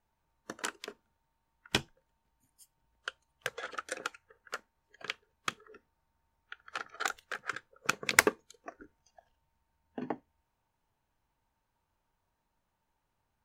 putting in batteries
me putting new batteries in my alarm clock. Recorded and edited in Audacity.
Bizinga